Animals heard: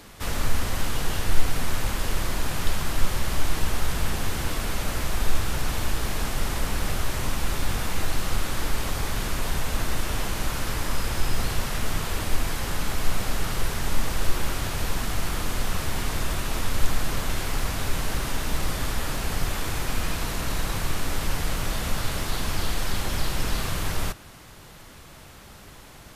Black-throated Green Warbler, Ovenbird